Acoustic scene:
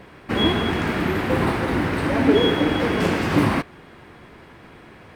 subway station